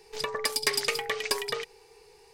A beat using five samples from edwin_p_manchester's "coke bottle" pack.
140 bpm.
bottle, coke, coke-bottle, drum-loop, drums, soda-bottle